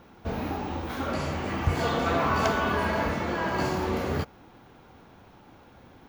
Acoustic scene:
crowded indoor